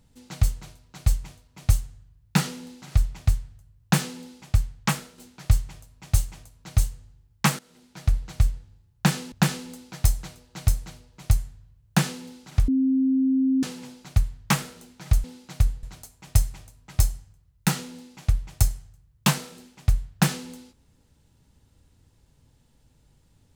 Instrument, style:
drum kit, hiphop